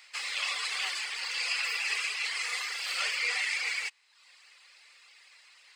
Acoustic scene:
subway station